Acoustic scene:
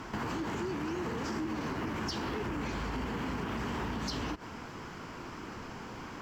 residential area